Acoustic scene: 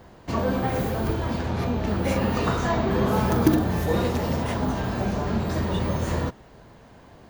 cafe